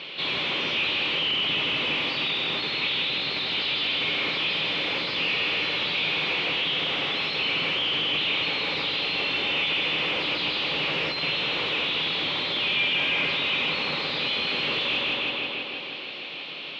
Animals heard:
Eastern Wood-Pewee, Red-eyed Vireo, Veery